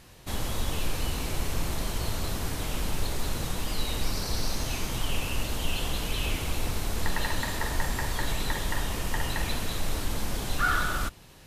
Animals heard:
American Crow, American Robin, Black-throated Blue Warbler, Blackburnian Warbler, Red-eyed Vireo, Scarlet Tanager, Veery, Yellow-bellied Sapsucker